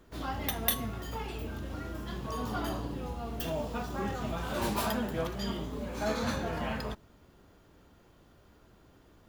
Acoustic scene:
restaurant